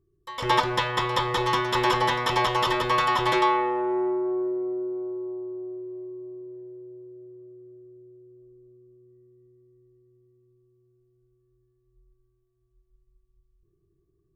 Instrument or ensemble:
dan tranh